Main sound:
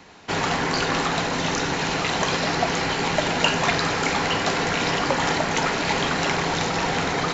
pump